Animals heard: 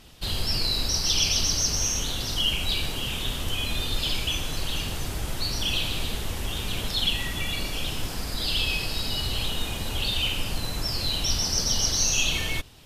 Black-throated Blue Warbler, Hermit Thrush, Pine Warbler, Red-eyed Vireo, Wood Thrush